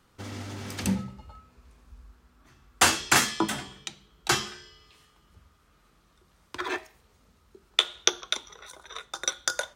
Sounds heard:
coffee machine, cutlery dishes